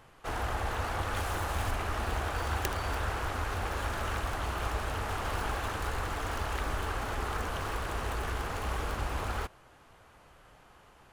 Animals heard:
Blue Jay